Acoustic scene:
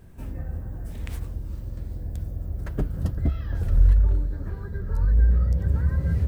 car